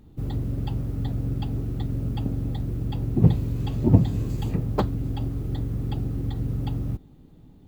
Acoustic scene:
car